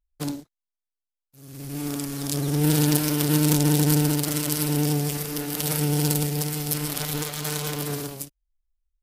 Insect - Bee - Stereo
She bumbled into my living room, I recorded her and then let her fly away :)
insects, buzzing, buzz, bees, insect, fly, bee